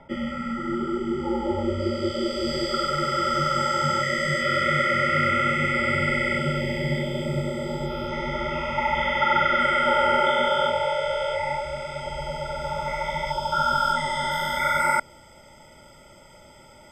Alien insect space noises made with either coagula or the other freeware image synth I have.